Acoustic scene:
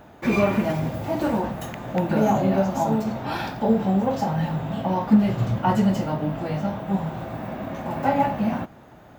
elevator